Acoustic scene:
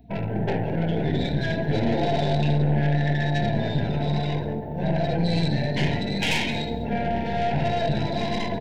cafe